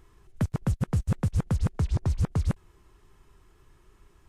beat stab1
Juggling a kick with a vinyl record.
beat, beats, dj, hip, hop, kick, turntable